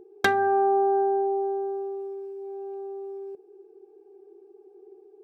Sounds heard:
acoustic guitar, guitar, plucked string instrument, musical instrument, music